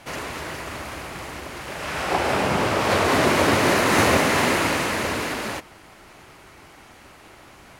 Fieldrecording of waves on fjord from the
island of Bastoy.